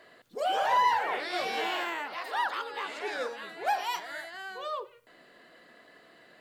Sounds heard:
crowd, cheering, human group actions